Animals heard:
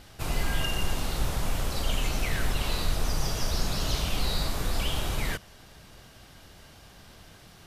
Black-capped Chickadee, Chestnut-sided Warbler, Veery, Wood Thrush